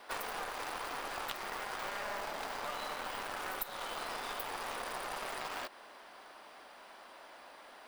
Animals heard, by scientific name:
Poecilimon ornatus